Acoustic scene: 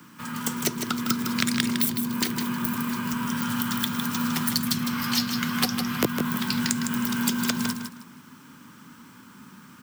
restroom